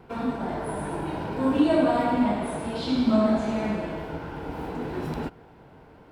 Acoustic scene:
subway station